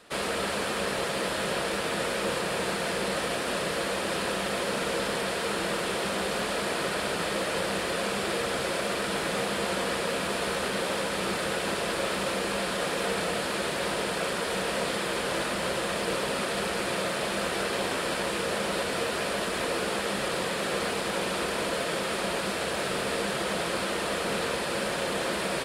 Fume extractor - Suomen puhallintehdas oy - On run off at the nozzle
Fume extractor turned on, running in it's own pace and turned off as heard close to the suction nozzle.
26bar, 80bpm, concrete-music, fume, metalwork, suction, vacuum